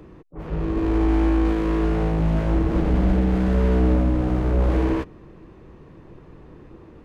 Hi! This is my first upload. This is a recording on a BBb Tuba of an A natural (below staff), a low B natural (also below), and an F natural (below again).
Edited for ominous-ness with EXPStudio AudioEditor and CyberLink WaveEditor. Mostly an experiment in those suites.
Sorry for low quality/wrong pitches!
not-good, stupid, scary, ominous, fog-horn, alien, war-of-the-worlds, tripod, monster, foghorn, horn, roar, mech, tri-pod, tuba, fail